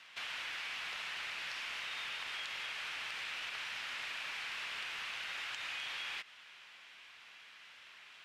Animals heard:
Black-capped Chickadee